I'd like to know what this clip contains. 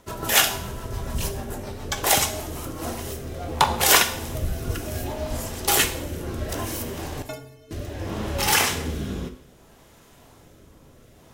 Som de pá mexendo cimento com água para contrução.
Data: 10/jun/2016
Horário: 14:22
Gravado com gravador de mão Sony PX820
Som captado por: Reifra Araújo e Larissa Azevedo
Este som faz parte do Mapa Sonoro de Cachoeira
Iron shovel stirring cement with water.
Date: Jun/10/2016
Time: 2:35 P.M.
Recorded with handy recorder Sony PX820
Sound recorded by: Reifra Araújo and Larissa Azevedo
This sound is part of the Sound Map de Cachoeira
iron, vozes, p, brazil, cimento, cachoeira, voices, brasil, shovel, cement, bahia